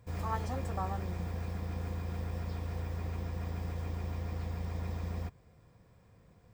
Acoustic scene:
car